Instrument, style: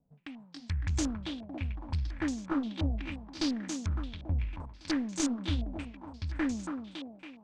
drum kit, funk